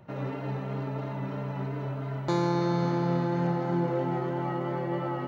astral-destiny-cosmos
Sound Recorded on the Fender Squier Strat Guitar Using the Astral Destiny Guitar Pedal With the Cosmos Selected and Limited With a Soft Limiter in Audacity of -5dB
Cosmos, guitar-pedal, Fender, Astral-Destiny-Guitar-Pedal, Cinematic-Sound, Guitar, Squier-Strat-Guitar